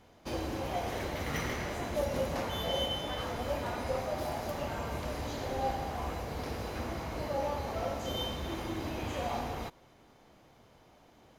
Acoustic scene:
subway station